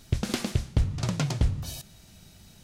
Simple 1 bar rock break